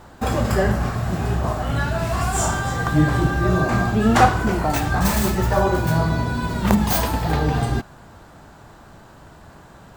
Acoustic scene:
restaurant